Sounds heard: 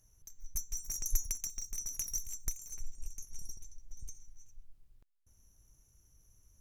bell